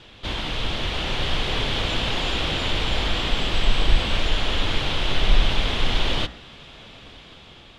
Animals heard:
Golden-crowned Kinglet